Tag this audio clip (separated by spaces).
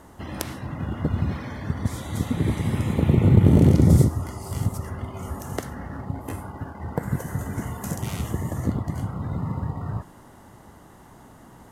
boiling water kitchen kettle